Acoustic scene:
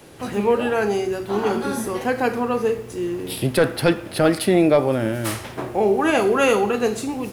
crowded indoor